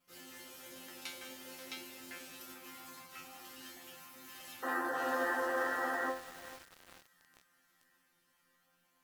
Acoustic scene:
kitchen